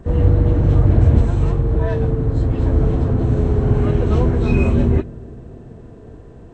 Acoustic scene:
bus